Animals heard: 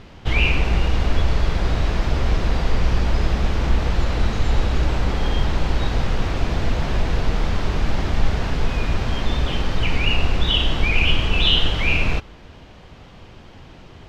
Blackburnian Warbler, Hermit Thrush, Scarlet Tanager